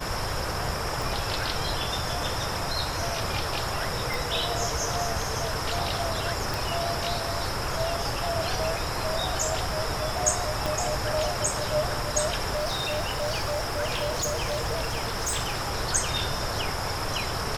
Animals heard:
Emerald-spotted Wood-Dove, Yellow Bishop